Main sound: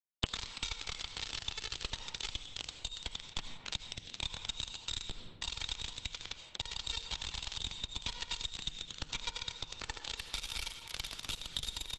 mosquito